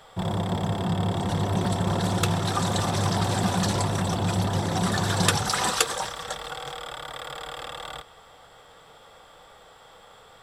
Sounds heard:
engine